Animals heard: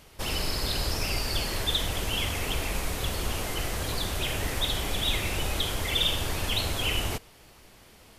Black-headed Grosbeak, Orange-crowned Warbler